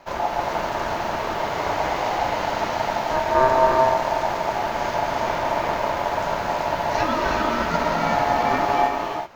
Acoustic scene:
residential area